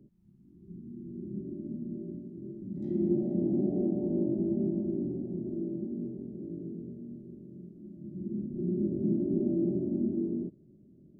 Spring Drum (3)
slow shake of spring drum
drumhead, spring